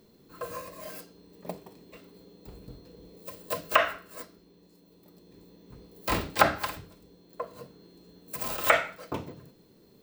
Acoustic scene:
kitchen